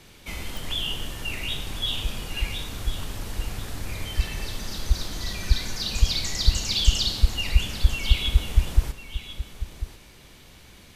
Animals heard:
Ovenbird, Rose-breasted Grosbeak, Ruffed Grouse, Scarlet Tanager, Wood Thrush